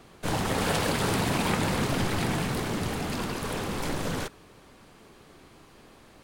Close up recording of waves rolling into rocky beach. I was moving with the water a little as it rolled in and out to get detailed sounds of water, pebbles, etc. Recorded at Montana de Oro state park in California, USA. Very quick fade in and out, otherwise raw recording, no processing of any kind.